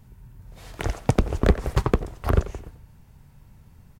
walking footsteps tennis shoes tile floor 5
A man walking on tile floor in tennis shoes. Made with my hands inside shoes in my basement.
floor, footsteps, male, walking